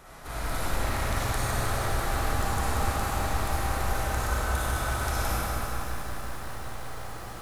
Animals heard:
Canada Goose